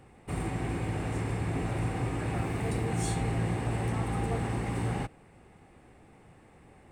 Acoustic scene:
subway